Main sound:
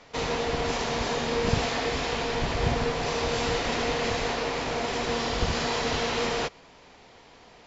fan